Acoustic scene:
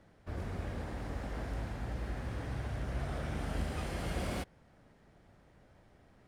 street